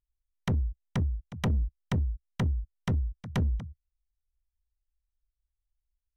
Kick Loop 2
A heavy dance kick drum loop.
[BPM: ]
[Root: ]